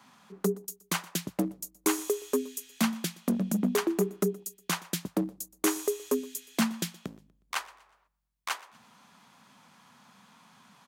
TR-808 Beat 127BPM
TR-808 Beat. Snickerdoodle cookies are amazing,
electronic, 127bpm, tr-808, beat, 127, 4, snickerdoodle, house, bpm